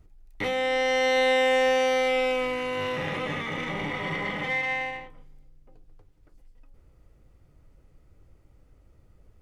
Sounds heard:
bowed string instrument, musical instrument, music